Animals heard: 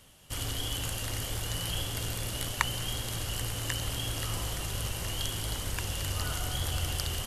Canada Goose